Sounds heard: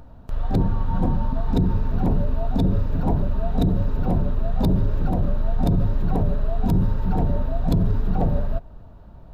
car, motor vehicle (road), vehicle